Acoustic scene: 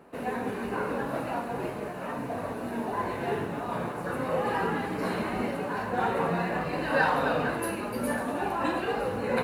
cafe